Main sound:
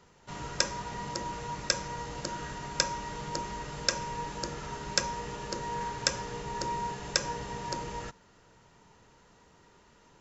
valve